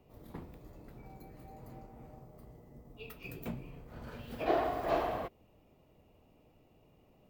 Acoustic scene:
elevator